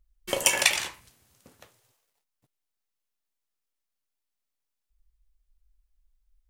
Jar breaking
A jar breaks.
break, jar, jar-breaking